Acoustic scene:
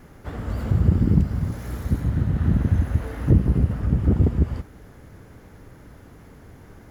street